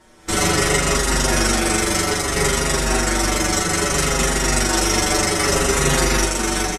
Cinema projector sound, starting and stabilizing.